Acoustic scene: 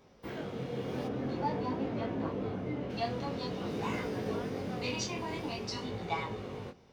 subway